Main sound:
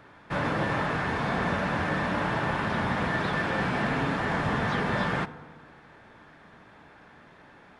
vacuum cleaner